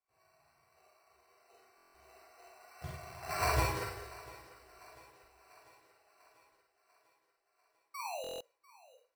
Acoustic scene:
restroom